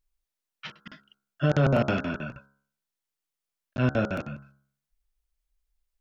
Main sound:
sigh